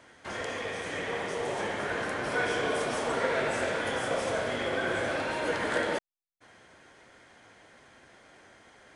Shopping Mall noise 6
Noise recorded at Manufaktura- Shopping Mall in Łódź, Poland
It's not reminded by any law, but please, make me that satisfaction ;)
center, city, mall, noise, people, poland, shopping